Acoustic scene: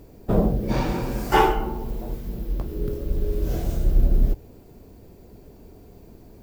elevator